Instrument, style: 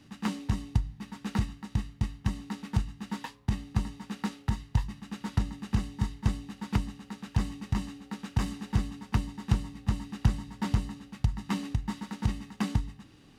drum kit, jazz